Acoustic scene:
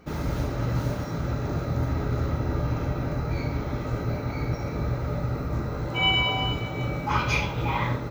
elevator